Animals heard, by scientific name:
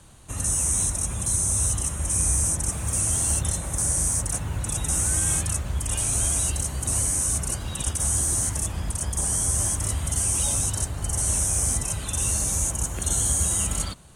Atrapsalta corticina